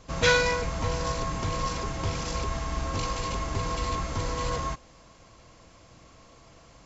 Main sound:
slide rail